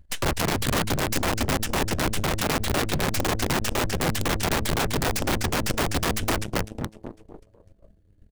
Drum Loop 2 - 119 Bpm
bpm, drum, 119, 2, loop